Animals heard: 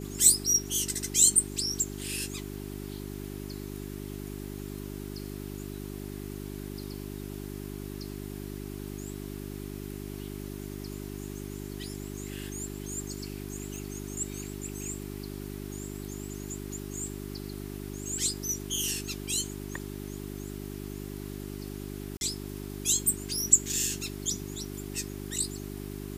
African Gray Flycatcher